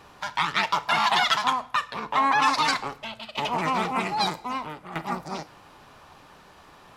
Honking of geese. Recorded by Sony PCM D-100, edited in Sound Forge and Adobe Audition.